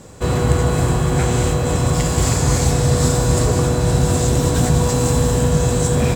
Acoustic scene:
subway